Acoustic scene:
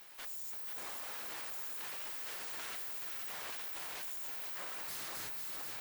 cafe